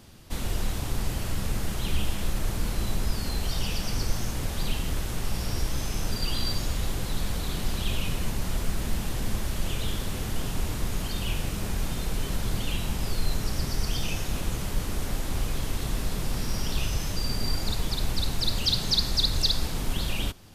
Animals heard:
Black-throated Blue Warbler, Black-throated Green Warbler, Ovenbird, Red-eyed Vireo